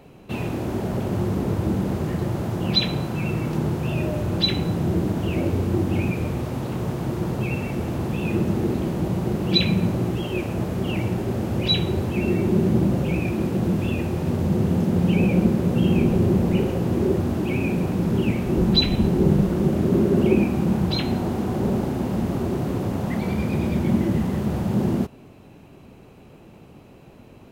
outside amb with figure of 8
recorded on back porch birds ambience etc...
signal chain is: Pyle pdmic45 condenser sent to left channel of an art usb dual pre mic preamp... right channel Nady rsm4 plus 20 db selected...
both channels sent to a Zoom H1... Post done in reaper.
Phase flip and panned figure of 8 to sides and left condenser mono for mid side
ribbon-mic, Nady-rsm4, suburb, birds, ambience, s, field-recording, mid-side, outside, nature, m